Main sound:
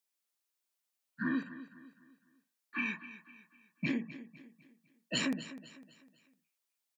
throat clearing